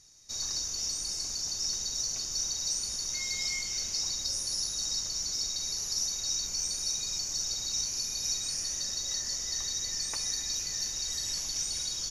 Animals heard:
Buff-breasted Wren, Goeldi's Antbird, Gray-fronted Dove, Paradise Tanager, Ringed Woodpecker